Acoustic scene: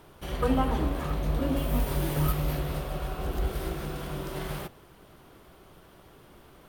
elevator